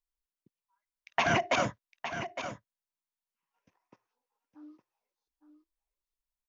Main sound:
cough